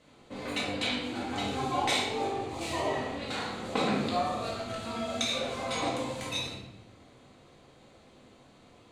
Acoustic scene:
restaurant